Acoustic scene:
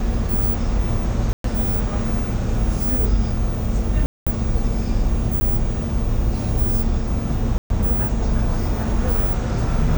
bus